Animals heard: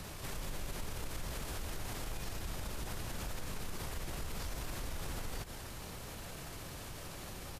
Hermit Thrush